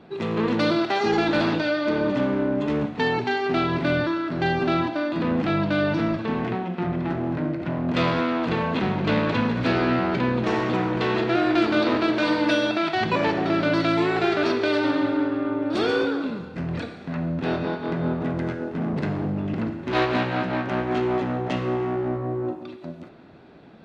E-Major blues
12-bar blues in E Major, rhythm guitar and lead guitar with a tremolo effect and drive.
blues, electric, experimantal, experimental, guitar, instrumental, music